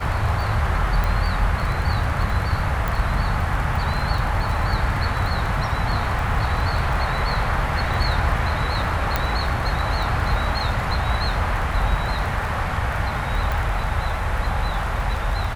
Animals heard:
Killdeer